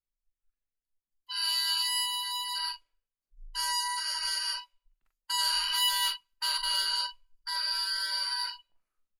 I recorded the sound of the oboe reed I made by myself in my house , in Rome , on September 12 . I recorded with a Tascam DR - 05 .
instrument, oboe, orchestra, reed, woodwind